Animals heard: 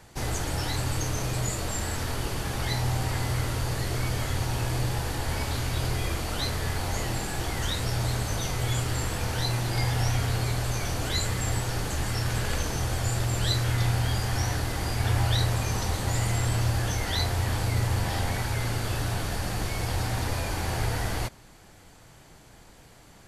Azara's Spinetail